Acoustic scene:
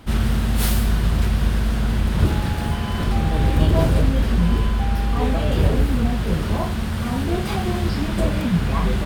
bus